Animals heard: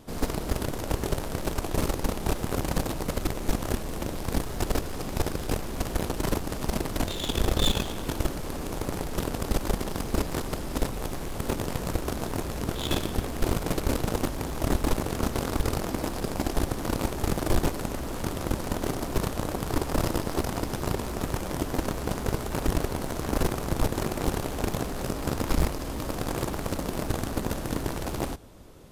Blue Jay, Dark-eyed Junco